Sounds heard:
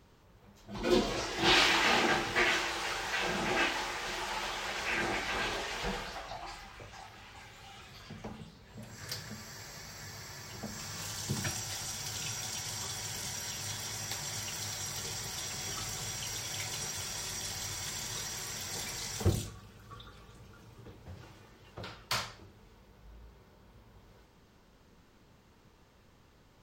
light switch, running water, toilet flushing